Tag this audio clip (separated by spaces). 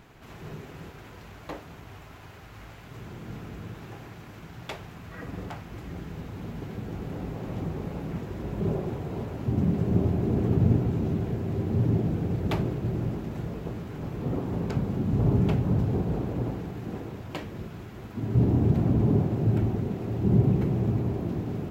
lightning weather thunderstorm storm rainstorm